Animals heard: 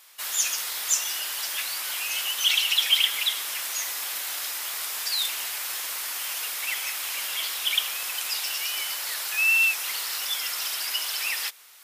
Blue-naped Mousebird, Common Bulbul, Speckled Mousebird